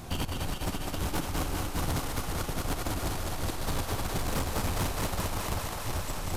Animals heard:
Black-throated Green Warbler, Scarlet Tanager